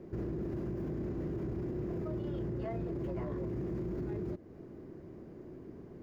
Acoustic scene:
subway